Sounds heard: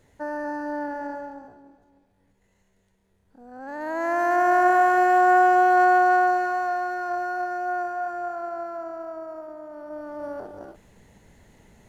human voice